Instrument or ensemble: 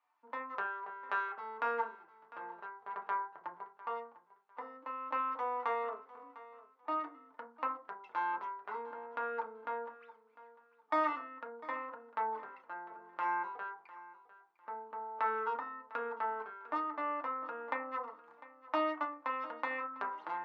acoustic guitar